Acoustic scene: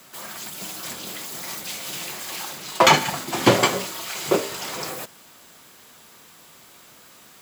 kitchen